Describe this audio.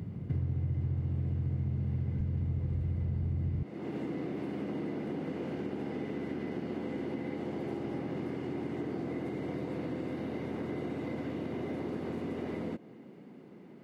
Inside diesel train cruise
Fieldrecording inside a dutch diesel train cruising.
Sounds of railway and diesel engine.
Diesel, Engine, field-recording, Railway, Train